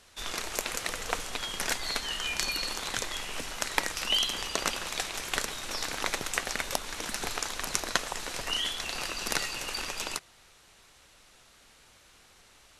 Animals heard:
Apapane, Iiwi